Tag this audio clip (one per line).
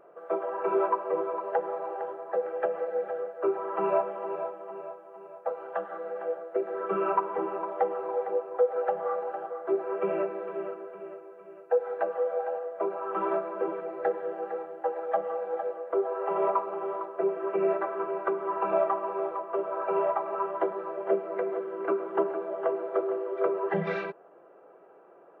aggressive
big
bright
calm
chaotic
confused
dark
Different
discovery
disturbing
Efx
FX
Nature
Sound
Soundtrack
Space
Strange
Transformational
Ufo
Unique
Universe
Weird